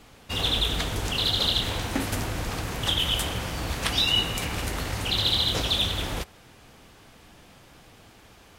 Rain in the Backyard
Same backyard, same equipment (Sony TCD-D8, AT 822 microphone and Prefer preamp) then the "Morning has broken track", this time with rain.